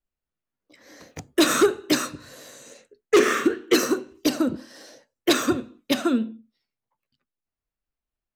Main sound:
cough